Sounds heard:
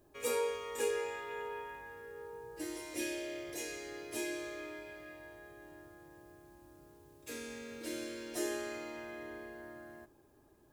harp, musical instrument, music